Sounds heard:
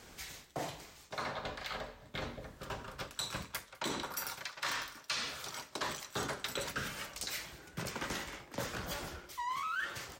door open close, footsteps, keychain